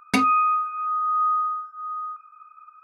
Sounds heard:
acoustic guitar, guitar, plucked string instrument, musical instrument, music